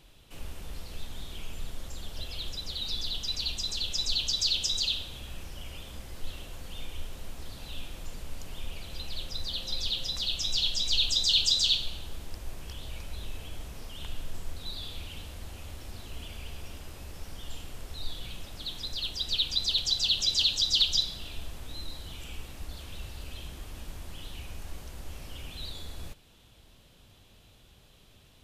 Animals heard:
Blackburnian Warbler, Blue-headed Vireo, Eastern Wood pewee, Ovenbird, Red-eyed Vireo